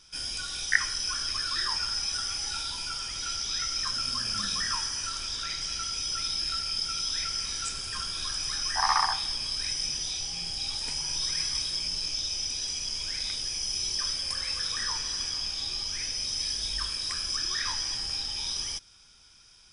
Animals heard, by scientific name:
Leptodactylus fuscus, Phyllomedusa sauvagii